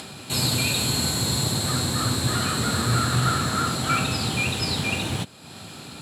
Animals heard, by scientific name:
Neocicada hieroglyphica